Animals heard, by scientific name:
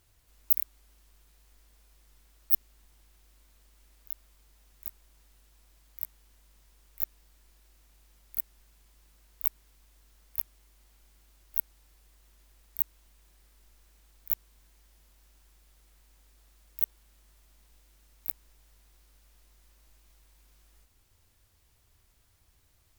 Phaneroptera nana